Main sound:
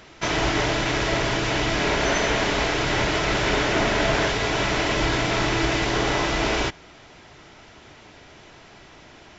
fan